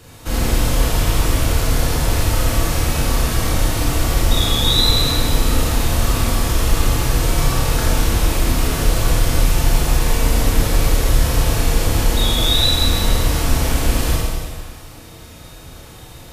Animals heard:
American Crow, Eastern Wood pewee